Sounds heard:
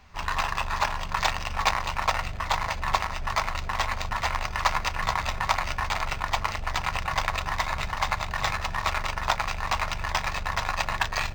rattle